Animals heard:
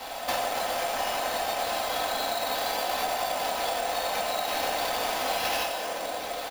Black-capped Chickadee, Northern Parula, Winter Wren